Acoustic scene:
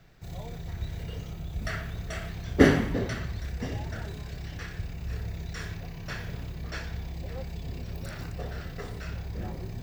residential area